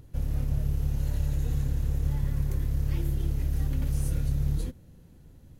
Bus ride
Captured a bit of a bus journey on a single decker out of town... sat towards the back to focus on engine noise but still reasonably busy. Faint background sound of automated announcements before each stop and doors opening / closing. Voice Recorder Pro with Samsung Galaxy S8 internal mics > Adobe Audition.